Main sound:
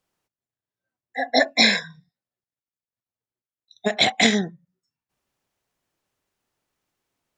throat clearing